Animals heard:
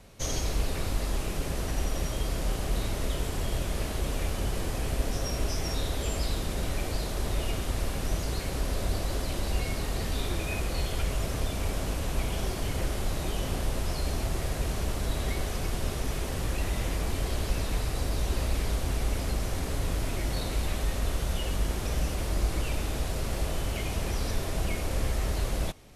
Downy Woodpecker, Gray Catbird, Song Sparrow, unidentified bird